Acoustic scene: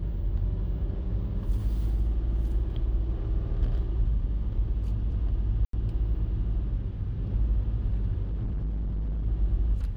car